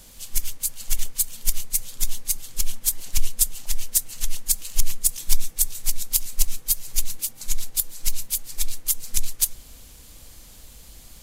Sonido de salero. Shaker sound
pimienta, sal, salero, salt